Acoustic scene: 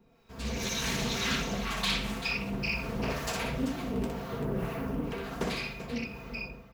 crowded indoor